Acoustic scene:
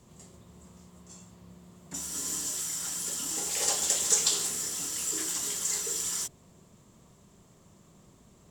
restroom